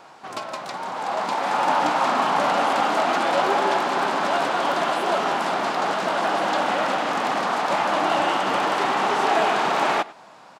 Diamond League Track and Field event. Usain Bolt wins the 200 meter race. Shanghai Stadium
200, applause, audience, Bolt, cheer, cheering, cheers, clapping, compete, competition, crowd, fast, field-recording, gold-medal, meter, Olympics, race, racing, run, running, Shanghai, speed, sport, sports, sprint, stadium, track, track-and-field, Usain, win